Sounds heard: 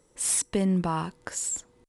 female speech and woman speaking, speech, human voice